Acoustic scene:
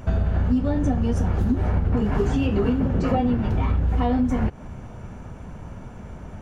bus